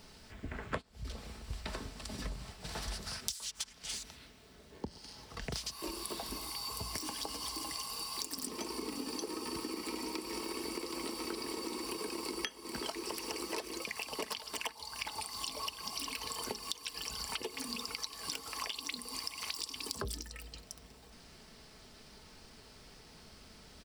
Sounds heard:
cutlery dishes, footsteps, running water